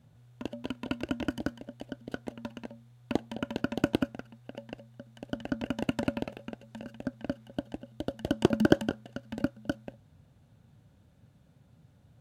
Quiet tapping on a small wooden and hide drum
tap, drops, dripping, percussion, drum, raindrops, rain